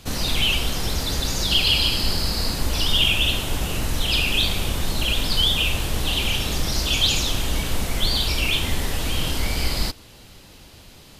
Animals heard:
Chestnut-sided Warbler, Pine Warbler, Red-eyed Vireo, Rose-breasted Grosbeak